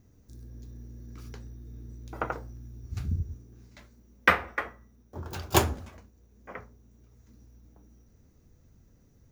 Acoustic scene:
kitchen